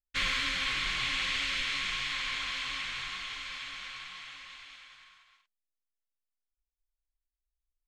A loud synthesized scary blood-curdling scream. Part of my screams pack.
atmosphere, dark, electronic, fear, howl, noise, pain, processed, scream, synth, voice